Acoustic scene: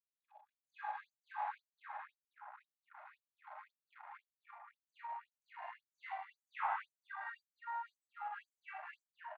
cafe